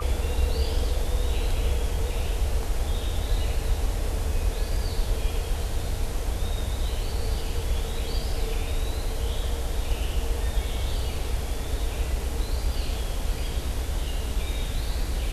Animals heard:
Eastern Wood-Pewee, unidentified bird